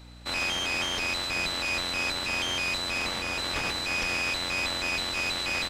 AT&T Cordless Phone off Charger motionless 1700 KHZ
Electro-magnetic interference from an AT&T; cordless phone handset CL82301 when held near the internal Ferrite antenna on the back right of a 13-year-old boombox at 1700 KHZ in the AM broadcast band. Recorded with Goldwave from line-in. You hear a series of beeps shifting between one of 3 tones. These are the fastest and highest pitched standby tones I've come across with this phone. The higher AM frequency picks up an extra buzz not there at lower frequencies.
noise, am-radio, radio-interference, t, beep, hum, sequence-of-tones, electro-magnetic, EMI, EMF, electronic, digital, lo-fi, cordless-phone, buzz, pulse, tone, interference, glitch